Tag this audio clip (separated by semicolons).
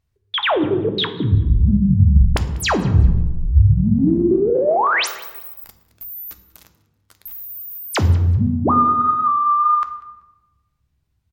analogue; crazy; MC202